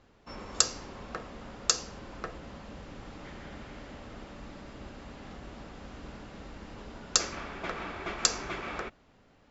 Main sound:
valve